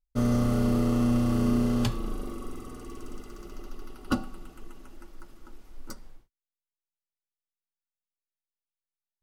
Garbage disposal being turned on then turned off.